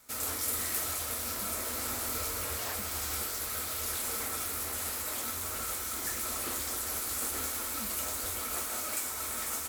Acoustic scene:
restroom